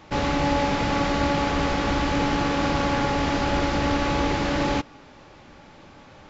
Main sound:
fan